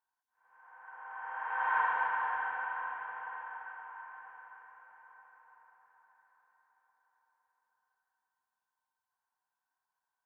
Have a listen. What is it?
A reverb tail swell, pitched to a 5th.
[Key: Noise based]